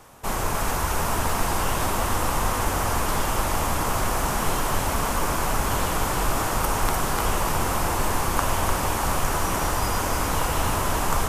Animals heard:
Black-throated Green Warbler, Red-eyed Vireo